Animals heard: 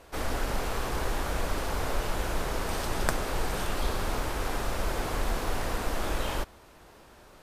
Red-eyed Vireo